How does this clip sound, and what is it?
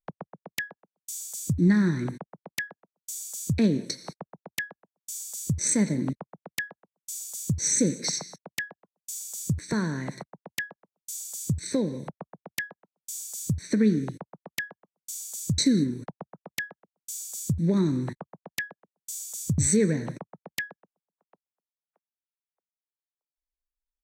The counts are set in two-second intervals, voice quadrupled and spread in the panorama. Gaps filled with electronic percussion.
voice, processed, countdown